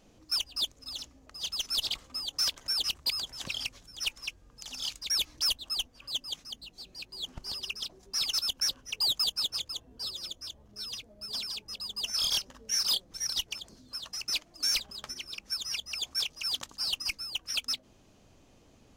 pollitos chiken lillttle bird ken
Grabacion de unos pollitos recien nacidos en su corral
birds, chiken, ken, little, poliitos